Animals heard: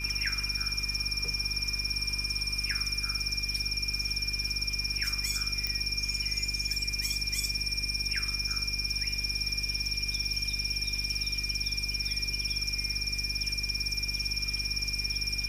White-rumped Shrike